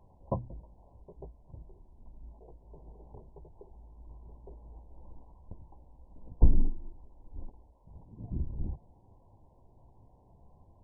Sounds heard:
wind